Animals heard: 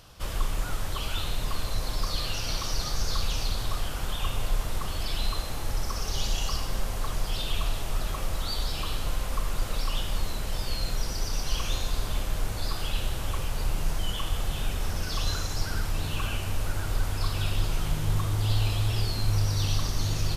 Black-throated Blue Warbler, Northern Parula, Ovenbird, Red-eyed Vireo, Unknown Mammal